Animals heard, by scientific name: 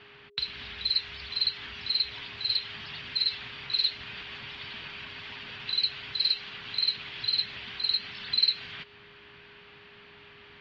Gryllus campestris